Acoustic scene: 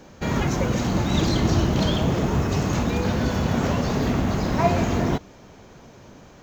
park